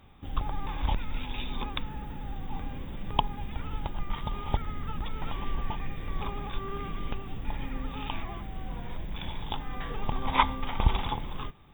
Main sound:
mosquito